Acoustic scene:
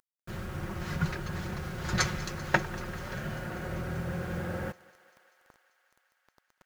car